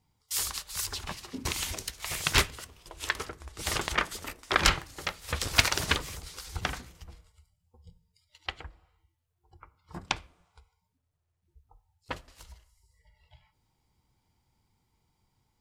Opening letter and handling paper
Opening a letter, taking the paper out and handling it
recorded with sennheiser 416 on zoom H4N pro
letter, paper, paper-handling